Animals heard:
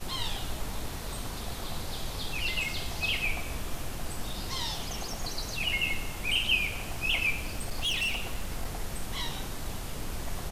American Robin, Chestnut-sided Warbler, Ovenbird, Red-eyed Vireo, Yellow-bellied Sapsucker